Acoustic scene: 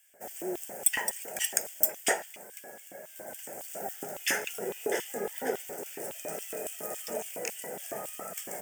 restaurant